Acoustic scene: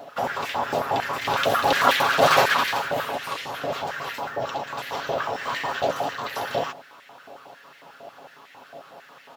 bus